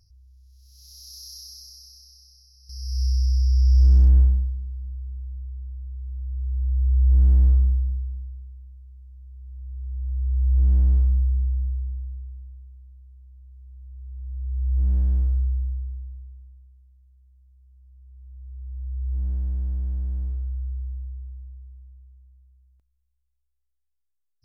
bass-heavy feedback of some sort
bass, dark, distorted, distortion, experimental, feedback, heavy, noise, sfx